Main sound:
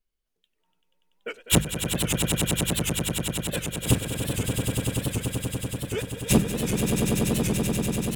sneeze